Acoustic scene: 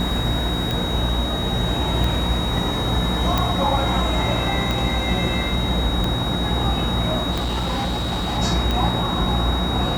subway station